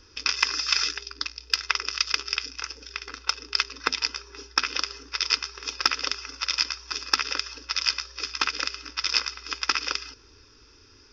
MACHINE, VINYL CRACKLE
At the end of a record, the vinyl record makes a crackle. The machine is a Sanyo Phonosphere Model RPT 1200. Recorded with a CA desktop microphone.
machine, vinyl, old, static, vintage, vinyl-crackle, surface-noise, record, turntable, noise, crackle